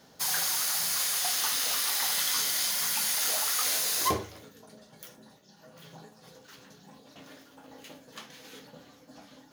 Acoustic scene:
restroom